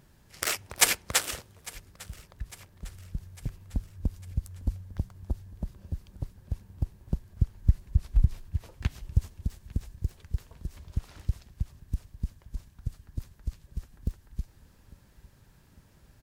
Sound for tear apart the clothes
apart, broke, clothes, field, record, recording, scratch, tear, vetement